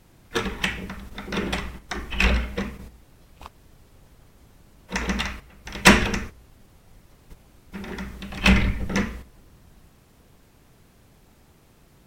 This sound is recorded by Philips GoGear Raga player.
There is unlocking door by middle big key.